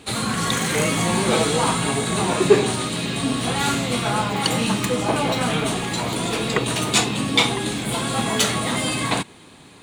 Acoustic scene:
crowded indoor